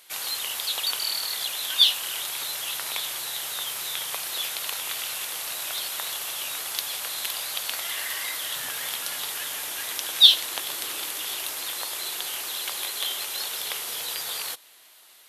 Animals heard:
Erckel's Francolin, Eurasian Skylark, Hawaii Amakihi